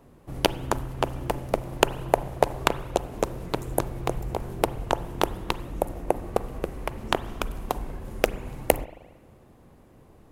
sonicsnaps EBG 4
Steps.
Field recordings from Escola Basica Gualtar (Portugal) and its surroundings, made by pupils of 8 years old.
sonic-snap
Escola-Basica-Gualtar
Escola-Basica-Gualtar, sonic-snap